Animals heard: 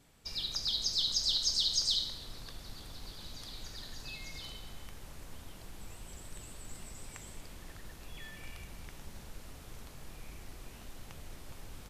Black-and-white Warbler, Ovenbird, Scarlet Tanager, Wood Thrush